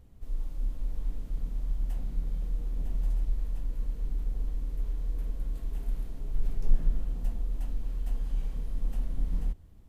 lastenaufzug kassel 1
freight elevator, theatre Kassel, recorded with edirol R-09 and OKM II stereo microphone
field-recording, freight-elevator, kassel